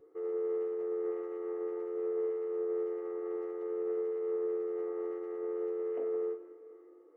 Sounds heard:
telephone, alarm